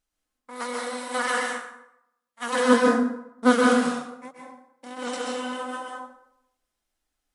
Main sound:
insect buzz